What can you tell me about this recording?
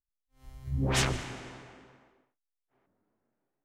Wet digital transition effect (reverberated)